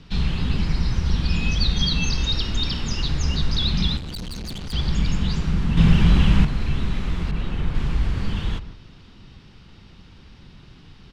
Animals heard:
Chestnut-sided Warbler, Hermit Thrush, Indigo Bunting, Ovenbird, Red-eyed Vireo